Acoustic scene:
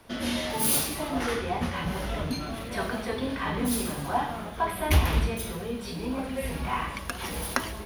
restaurant